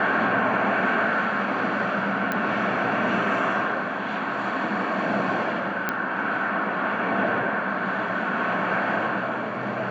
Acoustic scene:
street